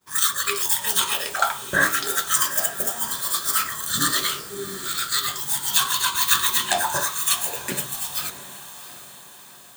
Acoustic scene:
restroom